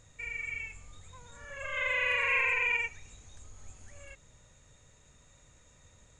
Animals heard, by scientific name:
Ameerega picta, Leptodactylus fuscus, Physalaemus albonotatus